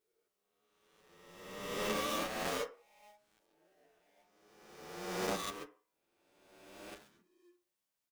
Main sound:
cough